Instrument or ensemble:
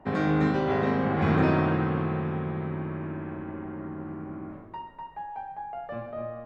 solo piano